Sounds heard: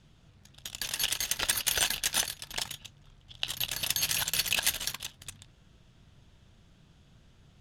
keys jangling, domestic sounds and home sounds